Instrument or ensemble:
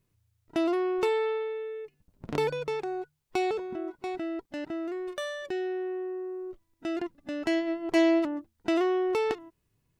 acoustic guitar